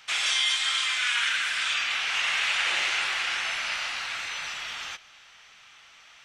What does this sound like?
04.09.2010: about 15.40. one of my neighbours is cutting the wood inside his flat. the sound is so noisy because widows are open.now when I am uploading this sound the neighbour is still making this noise (17.00). Gorna Wilda street in Poznan.